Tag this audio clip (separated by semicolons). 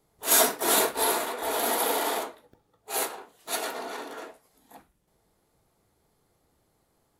metal; metallic; windows; curtain-rail; slide; scratch; old; curtains